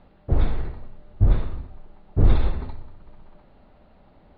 Crockery Shaker 01a x3
All of the crockery being shaken by builders (with sledgehammers) demolishing an old conservatory next door.